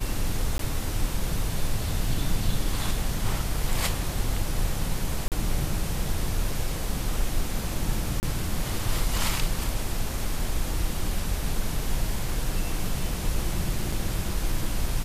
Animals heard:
Ovenbird